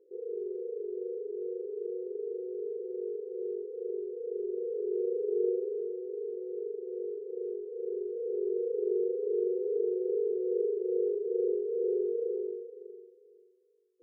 horror ambience high
Interesting sound that I made accidentally and reminded me to the noise that I've heard in the movie ''the ring''